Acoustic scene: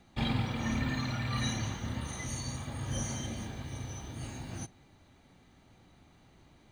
street